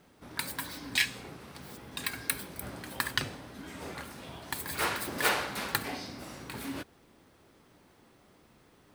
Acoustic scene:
restaurant